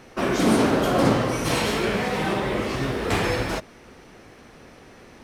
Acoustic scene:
cafe